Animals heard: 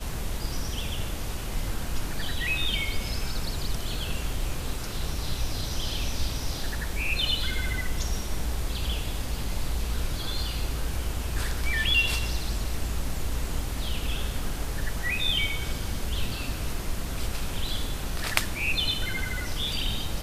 Black-and-white Warbler, Chestnut-sided Warbler, Ovenbird, Red-eyed Vireo, Wood Thrush